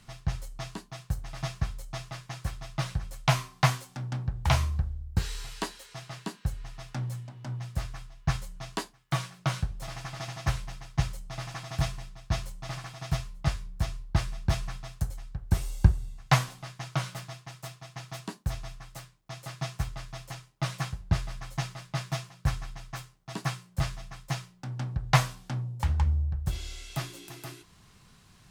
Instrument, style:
drum kit, rock